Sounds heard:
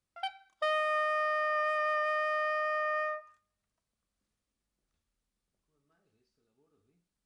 wind instrument and woodwind instrument, musical instrument, music